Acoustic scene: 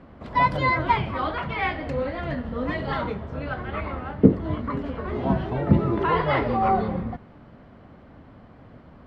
park